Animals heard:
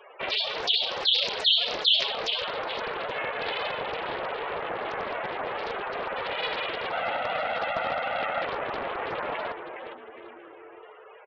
Ovenbird, Wood Thrush